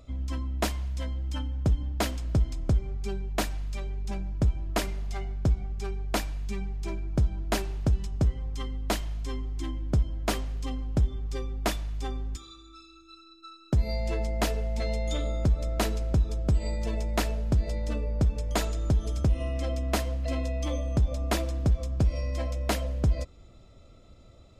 Beat Background Music Loop
Genre: Beat
I made a beat for game background music that can be use to anybody. Anyway I'm using FL Studio with free Sample Pack and presets.